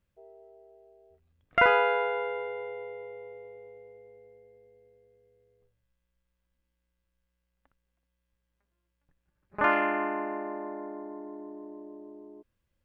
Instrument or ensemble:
electric guitar